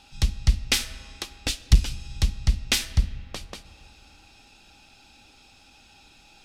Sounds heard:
drum, drum kit, percussion, musical instrument, music